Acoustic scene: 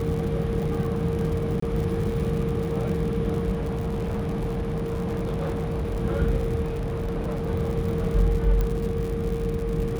subway